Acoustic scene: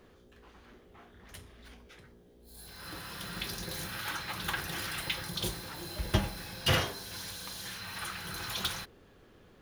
kitchen